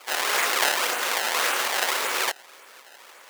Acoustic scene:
subway station